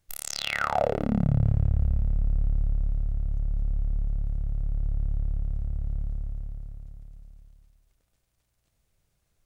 Sound made with the Arturia Minibrute.
analog, minibrute, synth, synthesizer, synthetic